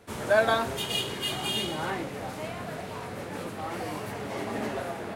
traffic medium throaty nearby covered sidewalk cavernous acoustic street market hall people and movement India
hall, market, movement, sidewalk, India, medium, traffic, cavernous, people, covered, throaty, street, nearby